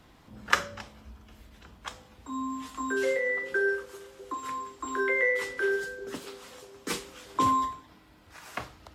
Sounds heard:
footsteps, microwave, phone ringing